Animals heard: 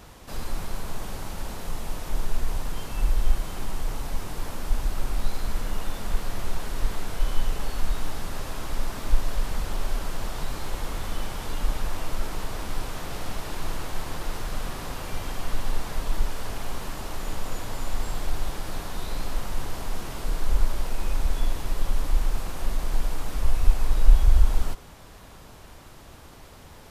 Golden-crowned Kinglet, Hermit Thrush